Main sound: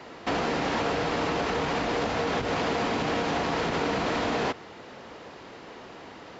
fan